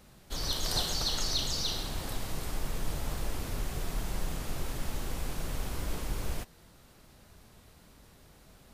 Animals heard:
Ovenbird